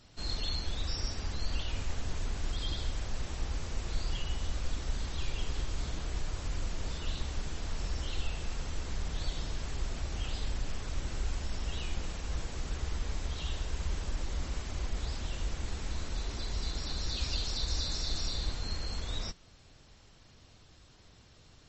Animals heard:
Black-throated Green Warbler, Ovenbird, Red-eyed Vireo